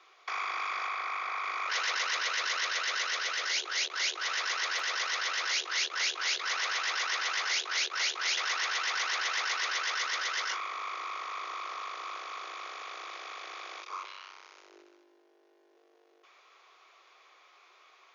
circuit bent keyboard